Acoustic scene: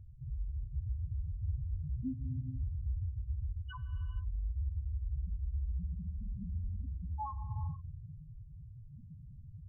street